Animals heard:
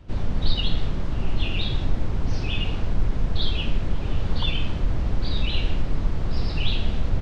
Red-eyed Vireo